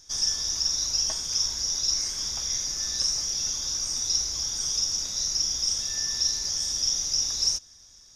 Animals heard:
Gray Antbird, Little Tinamou, Purple-throated Fruitcrow, Thrush-like Wren